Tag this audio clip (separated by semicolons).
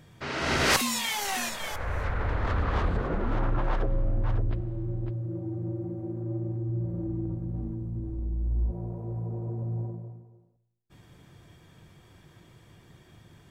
abstract; atmosphere; background; cinematic; dark; destruction; drone; futuristic; game; glitch; hit; horror; impact; metal; metalic; morph; moves; noise; opening; rise; scary; Sci-fi; stinger; transformation; transformer; transition; woosh